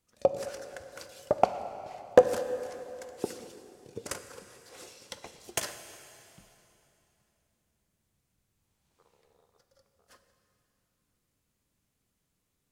This is a recording of disposable paper coffee cups and lids. Pushing, dropping, and moving them around the table.